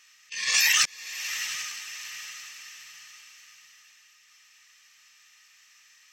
SFX tension cuchillo
Sonido producido a partir de la fricción entre un cuchillo y un afilador, la acción se generó en varias ocasiones. El sonido se editó agregándole una ecualización focalizada a las frecuencias medio altas para acentuar el sonido ascendente, y se le añadió por medio de un plugin nativo de protools una tenue reverberación para que diera el envolvimiento necesario e impactar al oyente.
cinematic, cuchillo, tension, foley, dramatic, cinema, film, movie, SFX, ascending